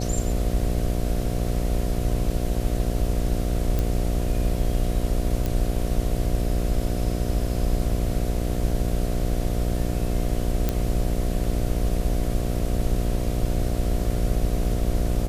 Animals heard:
Dark-eyed Junco, Golden-crowned Kinglet, Hermit Thrush